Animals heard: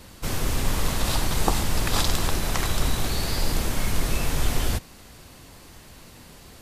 Black-throated Blue Warbler, Swainson's Thrush